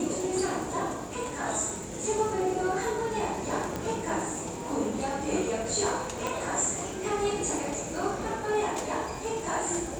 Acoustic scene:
subway station